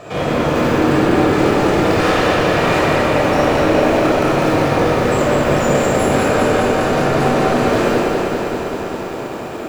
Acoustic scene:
subway station